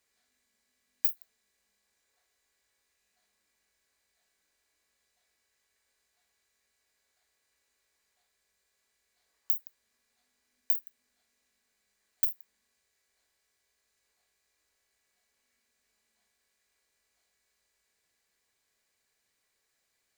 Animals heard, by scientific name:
Isophya lemnotica